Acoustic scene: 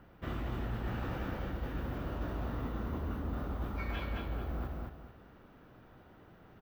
residential area